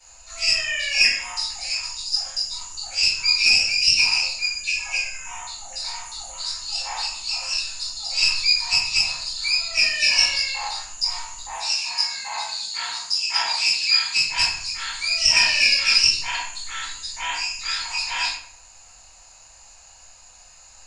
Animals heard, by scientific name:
Dendropsophus minutus, Dendropsophus nanus, Leptodactylus elenae, Physalaemus albonotatus, Physalaemus cuvieri, Scinax fuscovarius